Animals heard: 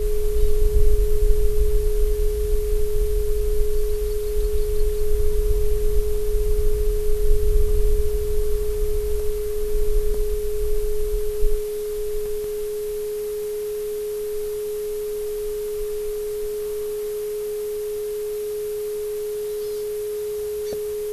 Hawaii Amakihi